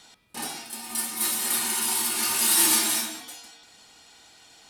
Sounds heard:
tools